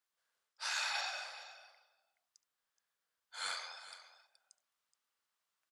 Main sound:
sigh